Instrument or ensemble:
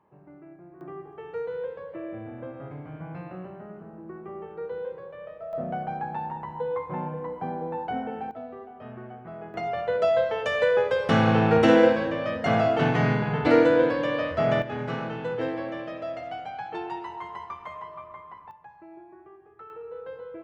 solo piano